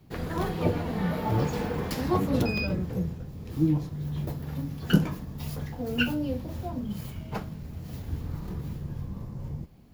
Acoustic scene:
elevator